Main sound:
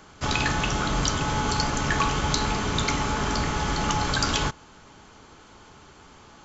pump